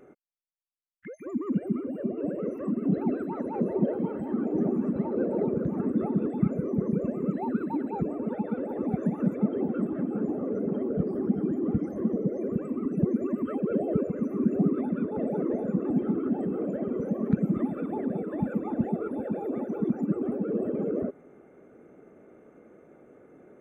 Magic Bubbles
Sparkling bubbles sound effect
bubbles, bubbling, fx, magic, sfx, sparkling